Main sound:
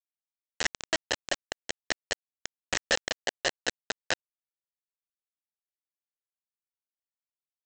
laughter